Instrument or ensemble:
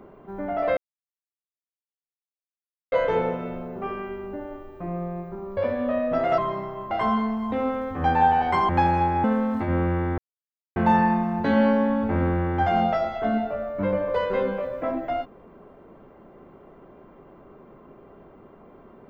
solo piano